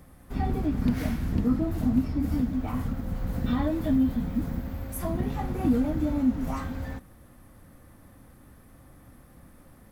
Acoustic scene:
bus